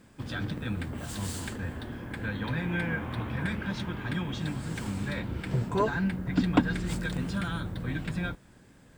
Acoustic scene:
car